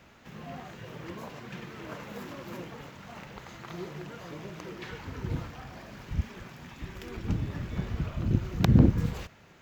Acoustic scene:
park